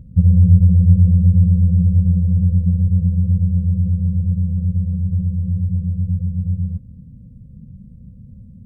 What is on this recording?
Improvment. I added a horn and and used doppler to get an image of a train that nears, passes and fades out. What do you think. I am not satisfied yet, far from. I'll go on with improvments.
diesel, locomotive, railway